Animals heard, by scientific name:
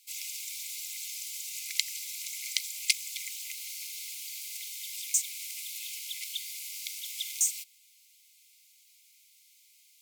Isophya rhodopensis